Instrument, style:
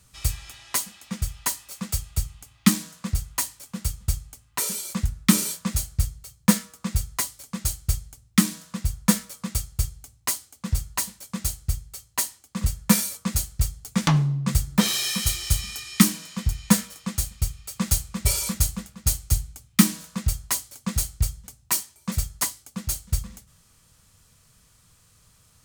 drum kit, middleeastern